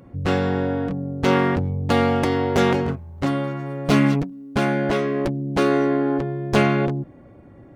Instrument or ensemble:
acoustic guitar